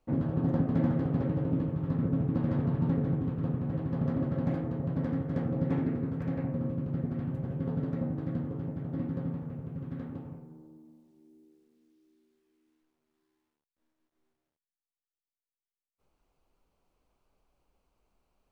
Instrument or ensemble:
timpani